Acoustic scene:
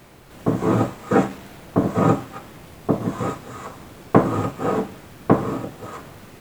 kitchen